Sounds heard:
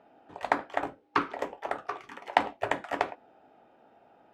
keyboard typing